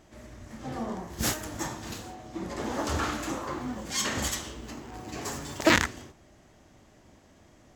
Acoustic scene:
crowded indoor